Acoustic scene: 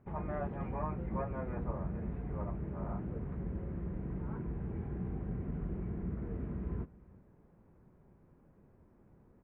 subway